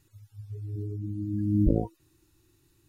Sounds like the jaws theme song bass sound. I then removed the unbelievable noise to see what I ended up with. After that, I cut out the parts that sort of sounded cool and these are some of the ones I am willing to let everyone have.